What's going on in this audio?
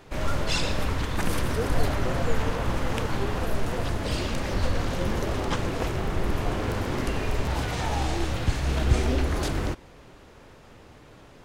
collab-20220426 ParcGuineuetaPlacaCentral Birds Water Dogs Kids Nice Complex
Urban Ambience Recording in collab with La Guineueta High School, Barcelona, April-May 2022. Using a Zoom H-1 Recorder.
Water, Kids, Dogs